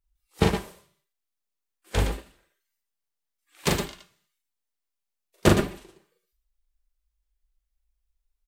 Bag Of Flour Dropped On Counter Top
A bag of flour is taken from a shelf and dropped onto a counter top.
drop, thud, bag, sack, dropped, flour, dropping, smack